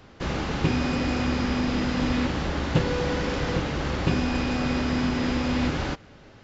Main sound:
slide rail